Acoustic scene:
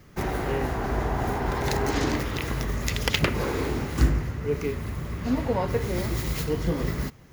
street